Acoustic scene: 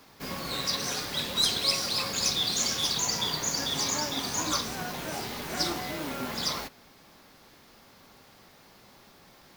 park